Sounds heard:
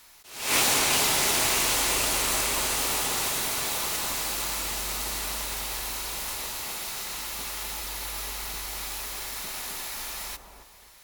hiss